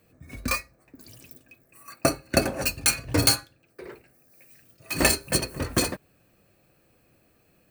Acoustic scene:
kitchen